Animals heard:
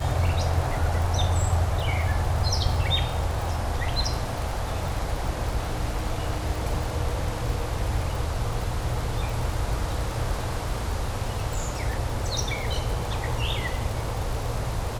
Gray Catbird